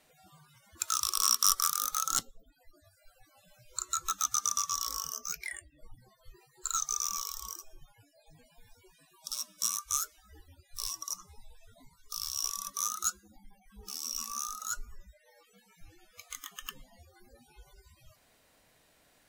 comb teeth zip
running my nails along the teeth of a comb